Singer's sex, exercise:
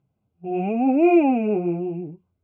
male, arpeggios